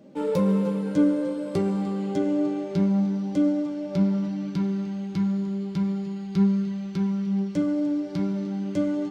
Pretty Synth Melody 100bpm C minor
Melody made in FL Studio at 100 bpm C minor.